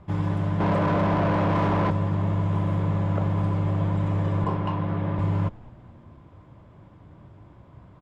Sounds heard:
microwave